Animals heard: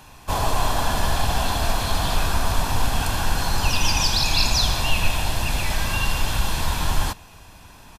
American Robin, Chestnut-sided Warbler, Wood Thrush